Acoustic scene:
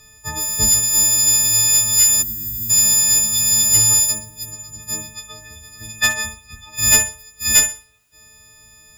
kitchen